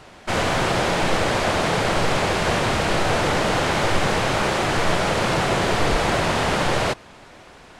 River Rapid Vinstrommen 1
Recording of Vinstrommen in the river Voxnan in Sweden with very high water level.
Equipment used: Zoom H4, internal mice.
Date: 15/08/2015
Location: Vinstrommen, Voxnan, Sweden
Rapid, River, Stream, Water, White-Water